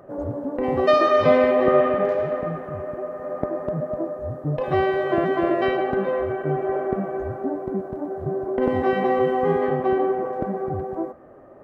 Ambient Piano Loop by Peng Punker
Piano Loop processed with Nebulae recorded into Morphagene
make-noise, morphagene, peng-punker, mgreel